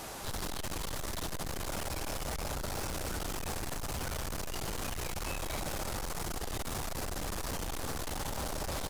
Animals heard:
Black-throated Green Warbler, Ovenbird, Red-eyed Vireo, Wood Thrush